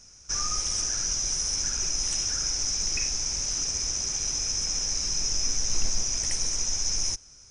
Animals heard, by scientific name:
Leptodactylus podicipinus